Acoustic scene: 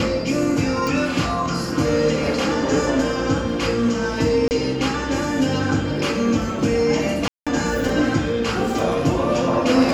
cafe